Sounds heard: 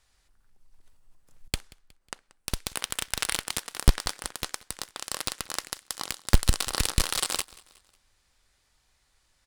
fireworks, explosion